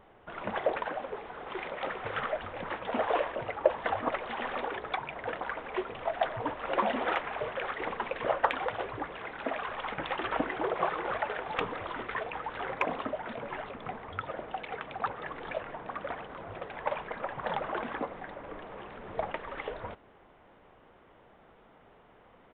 Lake Waves 2
A stereo field-recording of gentle waves on a lake shore. Recorded on the lee side of the lake on a dry stone wall which enters the lake. Reminiscent of being in a boat. Zoom H2 rear on-board mics.
field-recording, lake, lap, lapping, llyn-gwynant, shore, splash, stereo, tranquil, water, waves, xy